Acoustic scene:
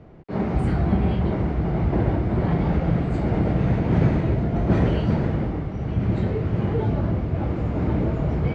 subway